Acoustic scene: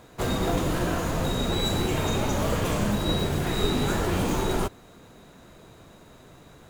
subway station